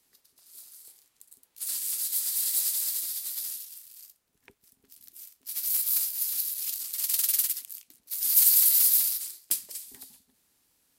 Strange rattle
This is my rattle which I got when I was a child, in the party for kids. It is a nice souvenir of this times. It was recorded in a small room with Zoom H2N (XY).